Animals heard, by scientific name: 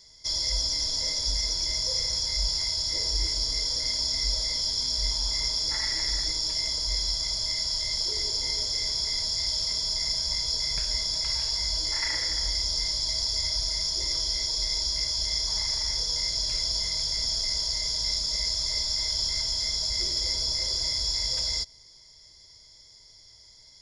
Boana albopunctata